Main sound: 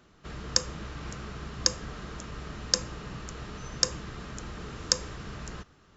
valve